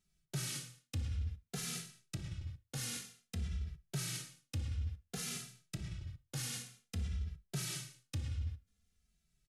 Drums kick Snare
Drums, Snare